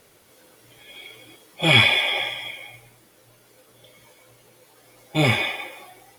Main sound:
sigh